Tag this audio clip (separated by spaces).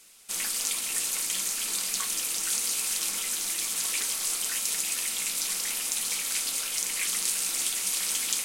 bath bathroom Shower sink water